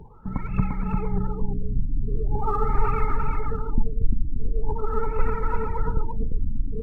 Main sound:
mosquito